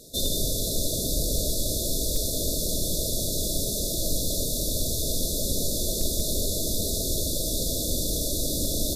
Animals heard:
Hermit Thrush